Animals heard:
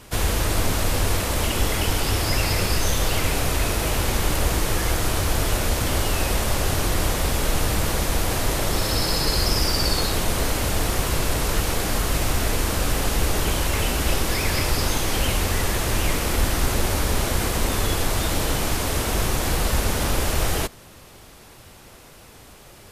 Black-headed Grosbeak, Hermit Warbler, Orange-crowned Warbler